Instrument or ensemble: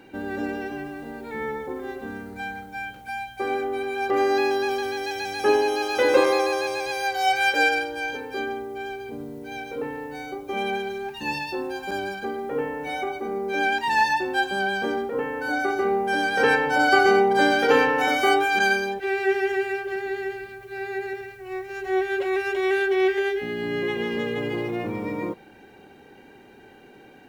accompanied violin